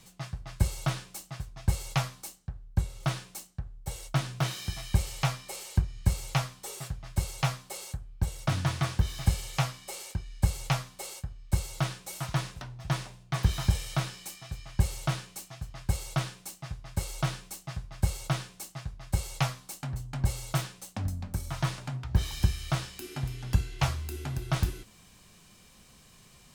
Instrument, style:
drum kit, jazz